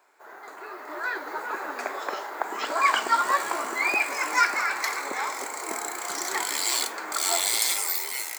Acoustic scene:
park